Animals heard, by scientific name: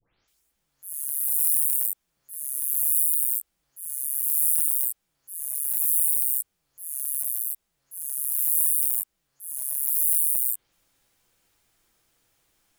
Uromenus rugosicollis